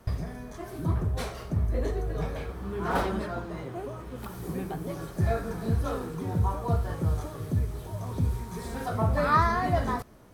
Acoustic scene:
cafe